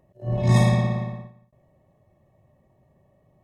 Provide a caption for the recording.
A 8 bit game entrance.
Created With FL Studio, used Sylenth1, and some others effects plugins.
logo, entrance, 8bit, game